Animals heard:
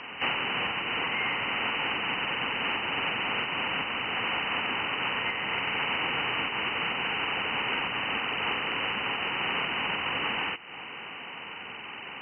Dark-eyed Junco, Wood Thrush